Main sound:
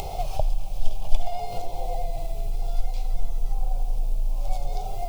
mosquito